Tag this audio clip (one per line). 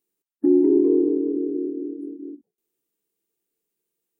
abstract
away
design
digital
disappearing
effect
fade
Fantasy
game
instrument
Magic
sfx
sound
sound-design
sounddesign
strange
Video-Game